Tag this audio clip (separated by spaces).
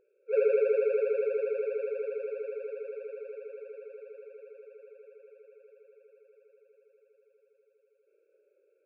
alien alien-artifact ambient drone effect oneshot sci-fi space synth vst